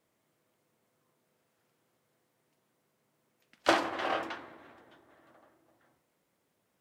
Body Hit On Metal Fence 2
The sound of a body/a person slamming against a metal fence. Recorded outdoors.
crash, fence, impact, thud, ting